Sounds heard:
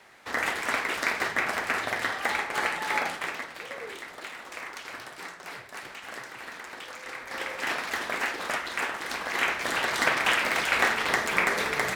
applause, human group actions